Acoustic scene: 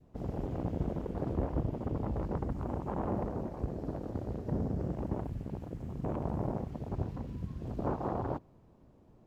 park